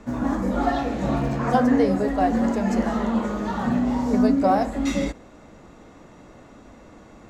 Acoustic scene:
crowded indoor